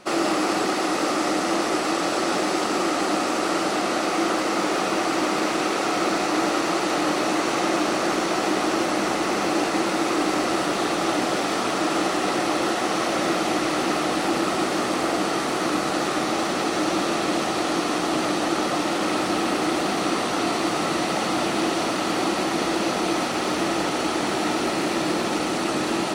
KETTLE BOIL R
Stereo Recording of A Kettle Boiling_R_Some Background noise